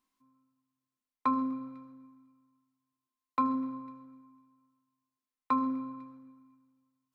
A short marimba loop i created a while ago!
It was part of my intern but this sample didnt make it through the final!
But i think it still can be use full in many ways!
Its the logic in stock Marimba of the EXS24 wich i really love